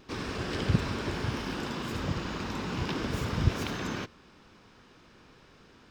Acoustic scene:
street